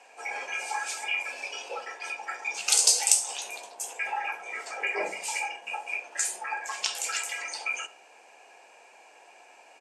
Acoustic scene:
restroom